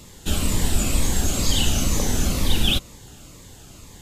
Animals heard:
Black-and-white Warbler, Red-eyed Vireo